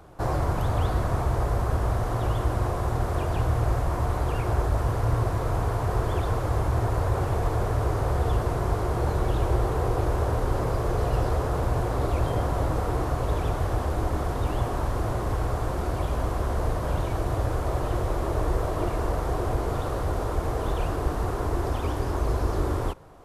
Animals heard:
Red-eyed Vireo